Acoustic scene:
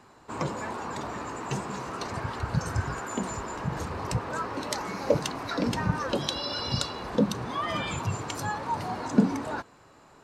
park